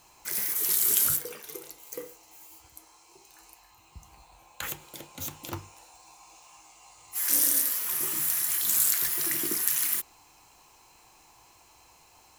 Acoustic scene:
restroom